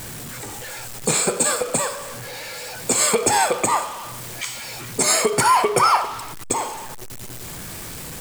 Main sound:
cough